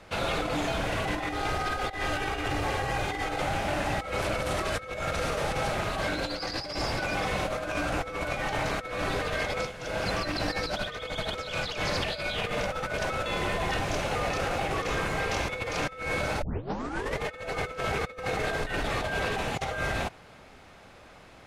Several different Cowbells recorded outdoor, Birds chirping, countryside athmosphere. Recorded with a Sony-Fieldrecorder, built-in microphones. Mörlialp, Switzerland,
Athmosphere, Bird, Cowbell, Nature, Outdoor, countryside